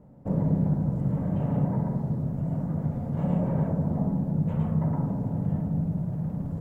GGB 0313 suspender NE21SE
Contact mic recording of the Golden Gate Bridge in San Francisco, CA, USA at NE suspender cluster 21, SE cable. Recorded February 26, 2011 using a Sony PCM-D50 recorder with Schertler DYN-E-SET wired mic attached to the cable with putty. Near the north tower, sound is dampened and has less cable, more vehicular noise.
bridge, cable, contact, contact-mic, contact-microphone, DYN-E-SET, field-recording, Golden-Gate-Bridge, Marin-County, mic, PCM-D50, San-Francisco, Schertler, Sony, steel, wikiGong